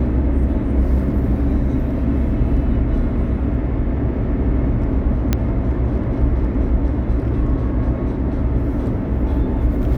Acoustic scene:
car